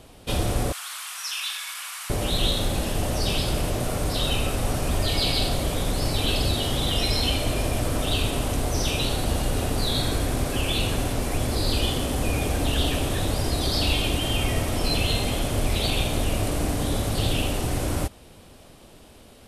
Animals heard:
Red-eyed Vireo, Veery